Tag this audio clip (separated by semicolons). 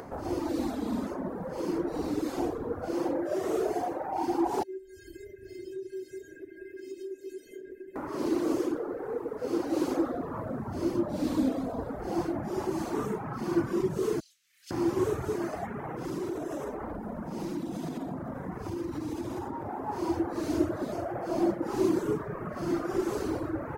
sam; pm